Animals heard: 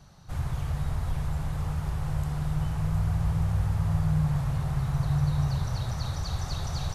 Northern Cardinal, Ovenbird